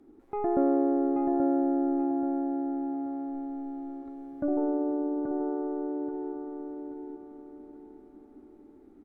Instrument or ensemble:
electric guitar